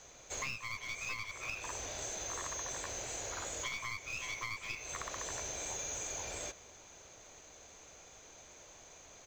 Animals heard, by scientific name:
Boana albomarginata, Phyllomedusa distincta